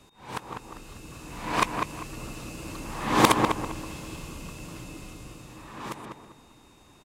Computer Mouse Manipulated
Me dropping a computer mouse on a table manipulated by reverse function and speed/pitch changes.
computer, mouse, MTC500-M002s13